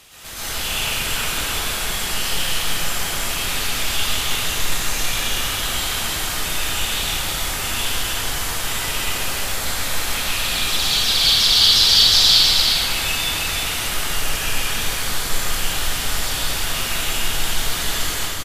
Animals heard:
Brown Creeper, Eastern Wood pewee, Ovenbird, Red-eyed Vireo